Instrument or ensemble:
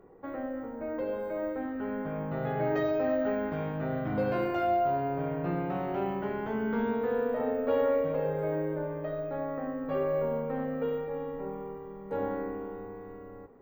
solo piano